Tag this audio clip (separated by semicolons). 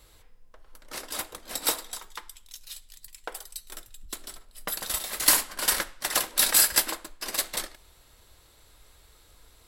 metallic; silverware